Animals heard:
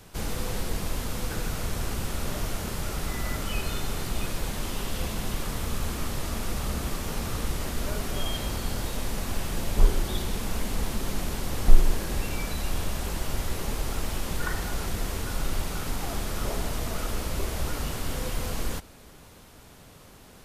American Crow, Hermit Thrush